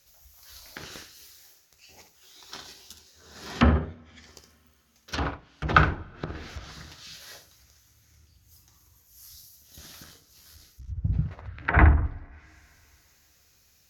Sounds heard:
wardrobe drawer open close, window open close